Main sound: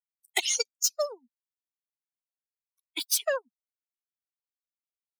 sneeze